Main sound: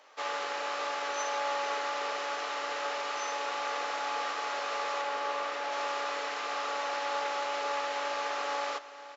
fan